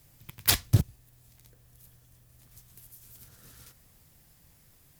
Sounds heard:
tearing